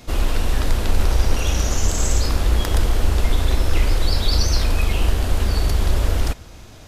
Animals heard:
Magnolia Warbler, Northern Parula, Red-eyed Vireo